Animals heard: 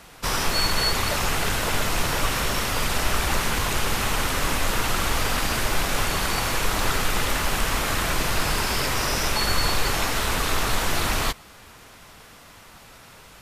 Black-throated Green Warbler, Ovenbird